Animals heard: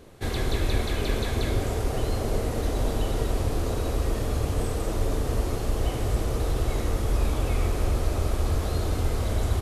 Northern Cardinal